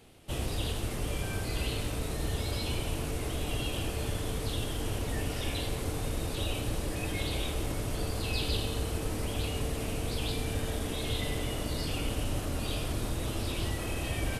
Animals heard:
Red-eyed Vireo, Wood Thrush